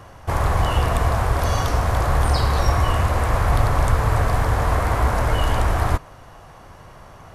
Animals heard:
Gray Catbird